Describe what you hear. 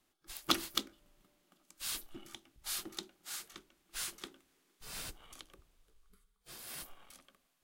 Squirting from a spray bottle a few times
wet, bottle, window-cleaner, stereo, liquid, squirt, spray, spraybottle